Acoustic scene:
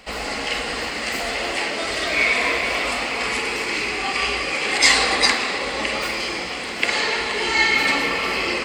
subway station